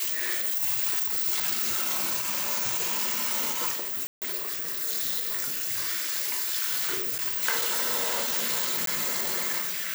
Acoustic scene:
restroom